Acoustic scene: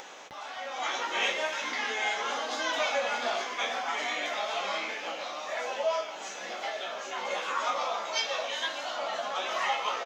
restaurant